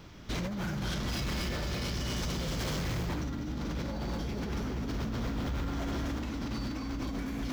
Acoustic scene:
crowded indoor